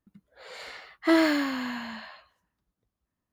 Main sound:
sigh